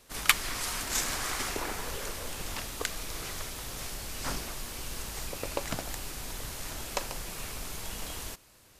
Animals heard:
American Robin